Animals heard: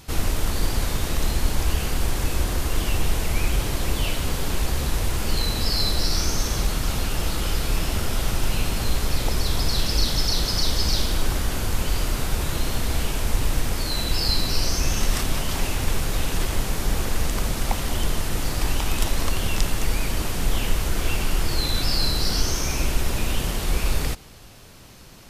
Black-throated Blue Warbler, Eastern Wood pewee, Ovenbird, Scarlet Tanager